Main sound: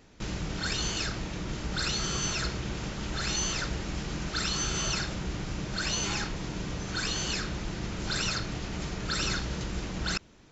slide rail